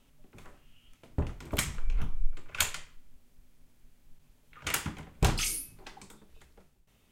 Open and close door
A bathroom door closing and locking. Then unlocking and opens again. Recorded with a Zoom H5 in my house.
lock, locking, unlock, door